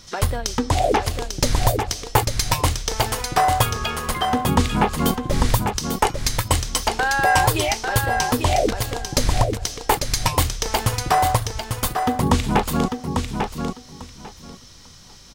Human funk 3
The sounds in this loop are not edited, only volume and/or length, so you hear the raw sounds. I cannot credit all the people who made the sounds because there are just to much sounds used. 124BPM enjoy ;)
loop, human, strange, groove